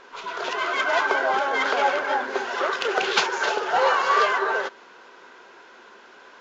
Children Laughing
this was a trip to a playground, like the boards of canada kids sort of. Enjoi
ambient, children, seattle, recorded, field